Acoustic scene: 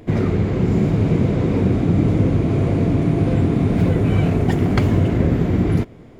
subway